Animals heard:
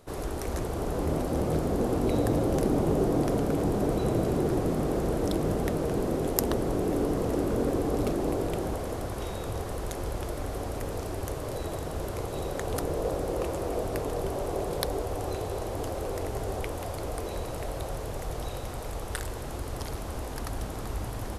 American Robin